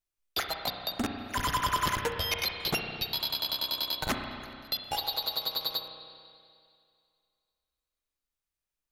mid cymbaly 1
This is a short sample of some random blatherings from my bent Ti Math & Spell. The title is my best effort at describing the sound.
random, circuit, bent, phoneme, spell, analog